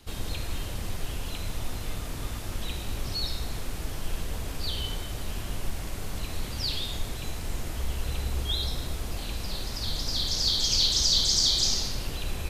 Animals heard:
American Robin, Blue-headed Vireo, Ovenbird